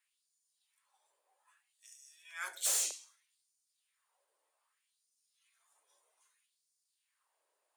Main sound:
sneeze